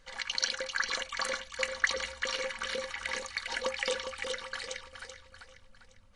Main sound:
drip